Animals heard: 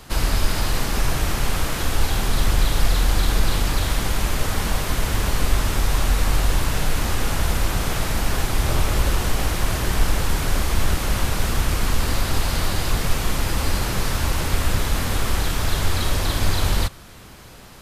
Ovenbird, Pine Warbler